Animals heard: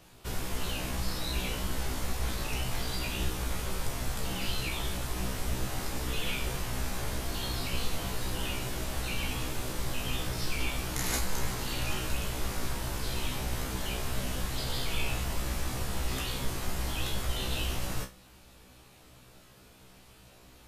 Red-eyed Vireo